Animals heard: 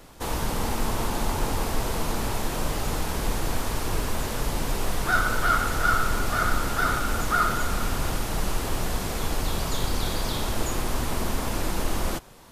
American Crow, Ovenbird